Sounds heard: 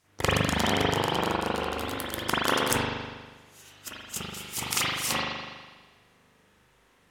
domestic sounds and home sounds